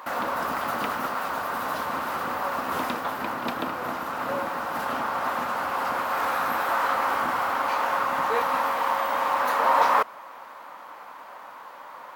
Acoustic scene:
bus